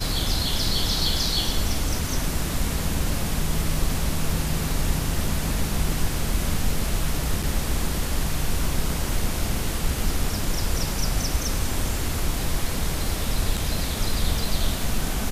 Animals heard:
Blackburnian Warbler, Ovenbird